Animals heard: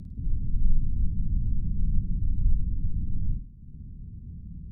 Ovenbird, Red-eyed Vireo, Scarlet Tanager